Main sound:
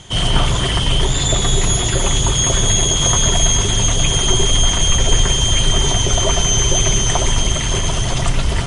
stream or river